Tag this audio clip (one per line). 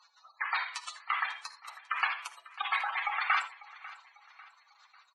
groovy
loops
percs
beat
hoover
130-bpm
improvised
percussion
industrial
garbage
bottle
container
breakbeat
break
hard
perc
music
food
drum-loop
loop
drums
metal
dance
drum
cleaner
funky